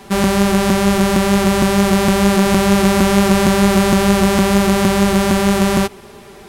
2osc SuperSaw
Sample I using a Monotron.